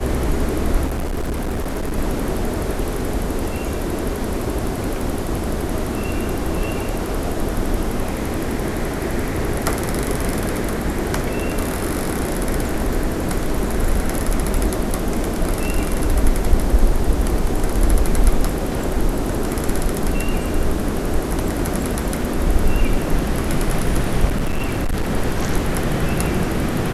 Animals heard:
Tufted Titmouse